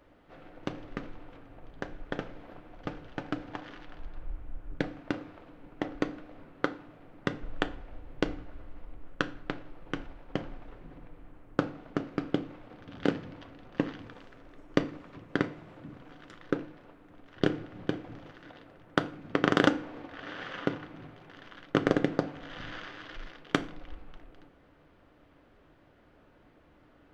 New year fireworks
explosion, firework